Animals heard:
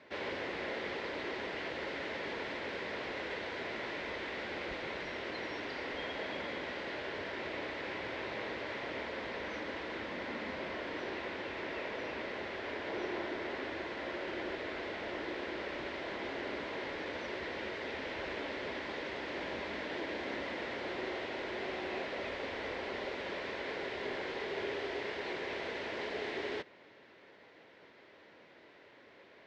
Song Sparrow, unidentified bird